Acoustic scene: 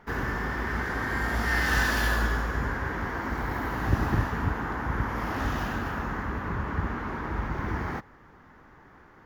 street